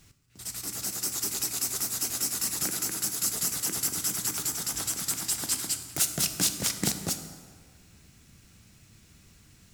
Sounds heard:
writing, domestic sounds and home sounds